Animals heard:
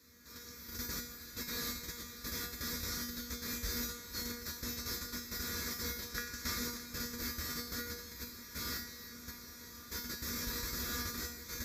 Winter Wren